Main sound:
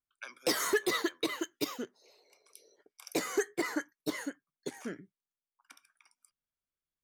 cough